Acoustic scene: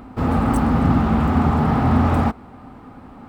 street